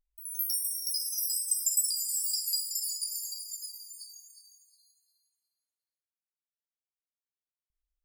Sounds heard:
chime, bell